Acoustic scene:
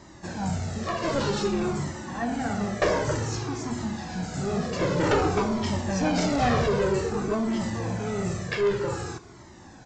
cafe